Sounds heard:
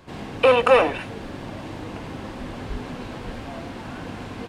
subway and metro and underground, rail transport, vehicle